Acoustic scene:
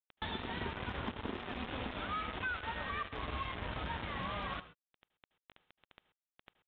park